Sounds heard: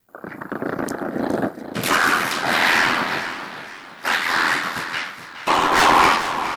growling, animal